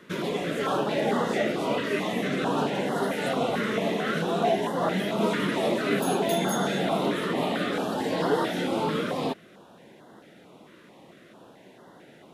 recorded in a bistro